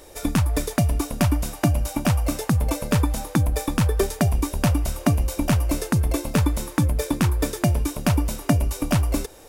A loop with decent dynamics to add stuff on